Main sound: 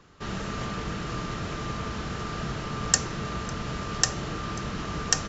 valve